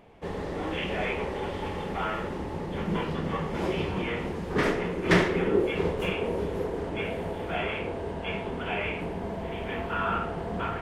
Inside a crowded subway (metro) in Vienna, Austria
Inside a crowded subway (metro) train in Vienna, Austria. Route from "U6 Meidling" station to "U6 Westbahnhof" station. Several stops with announcements, train ambience, people talking. XY recording with Tascam DAT 1998, Vienna, Austria